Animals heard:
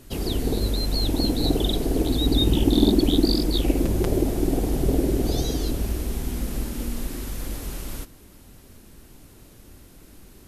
Eurasian Skylark, Hawaii Amakihi